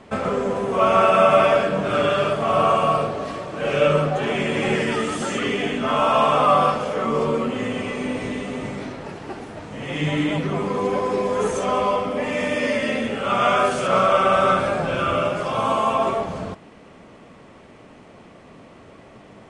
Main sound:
singing